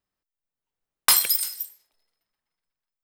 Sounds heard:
shatter, glass